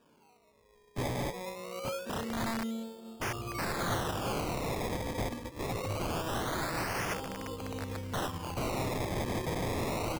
Emotional Piano Background Music
Track: 48
Title: Lost Time
Genre: Emotional Piano
Trying free kontakt library
background-music, emotional, piano